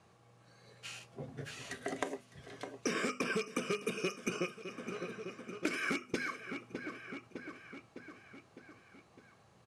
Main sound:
cough